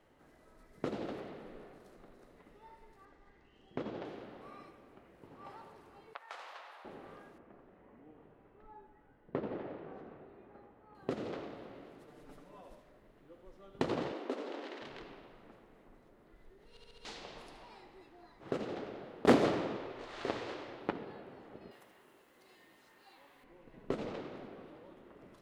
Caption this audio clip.
New Year's Eve 2010 2011
2010, 2011, eve, new, years